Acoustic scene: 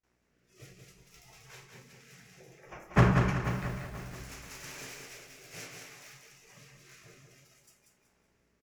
restroom